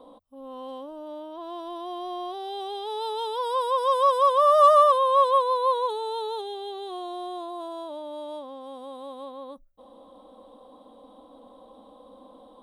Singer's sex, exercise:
female, scales